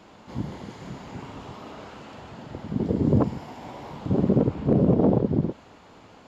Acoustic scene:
street